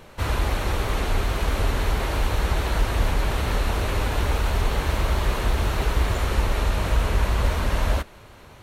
Iguassú River
This recording is made not of the falls but of the water right before the falls, so you can hear the roar of the falls in the background, but the recording is dominated by the sound of the river approaching them. I made the recording on the Brazilian side of the falls, if that makes any difference to you.
falls, flow, foz-do-iguacu, iguacu, iguassu, nature, river, riverside, water